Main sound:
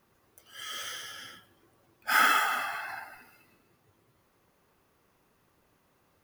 sigh